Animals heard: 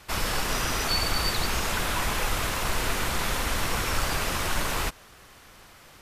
Black-throated Green Warbler